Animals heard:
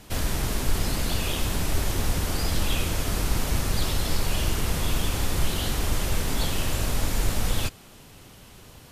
Red-eyed Vireo